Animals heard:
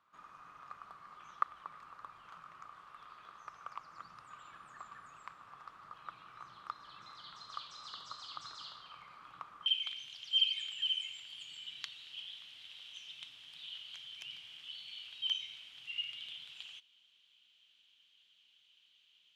American Robin, Black-capped Chickadee, Blackburnian Warbler, Eastern Kingbird, Ovenbird, Red-eyed Vireo, Yellow Warbler